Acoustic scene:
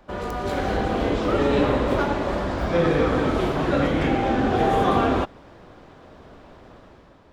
crowded indoor